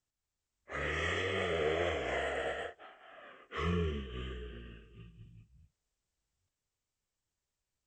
Scary: Werewolf - Voice Sound Effect
Scary sound! SFX: a werewolf or a monster.
soundeffect, werewolf, beast, sfx, voice, scary, horror, monster, creepy, haunted